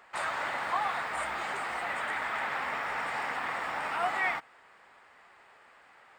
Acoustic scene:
street